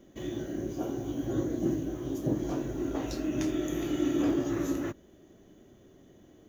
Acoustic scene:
subway